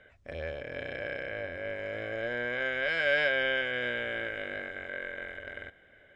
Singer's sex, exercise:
male, scales